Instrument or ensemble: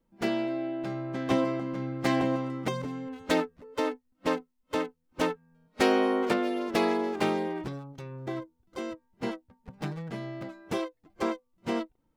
acoustic guitar